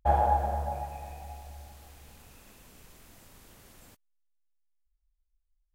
A couple of IR from a field recording at Carnarvon Gorge Amphitheatre, a very subtle sandstone acoustic, not a big reverb, but warms up a flute nicely....this place is an ancient aboriginal initiation site